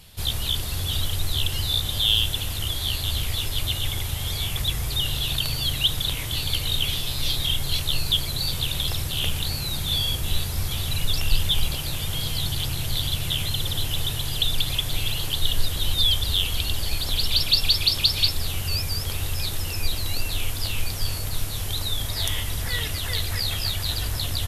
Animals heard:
Erckel's Francolin, Eurasian Skylark, Hawaii Amakihi